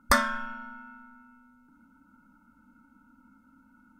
Hitting a large pot lid
hit, metal, pot, kitchen, lid, bang